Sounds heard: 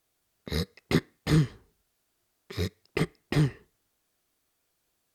cough, respiratory sounds